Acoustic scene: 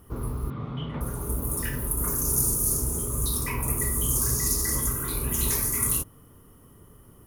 restroom